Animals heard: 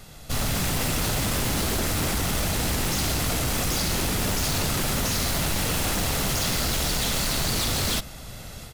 Least Flycatcher, Ovenbird